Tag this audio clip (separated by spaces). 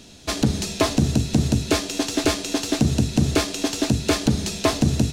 drums jungle drum-and-bass drum loop drum-loop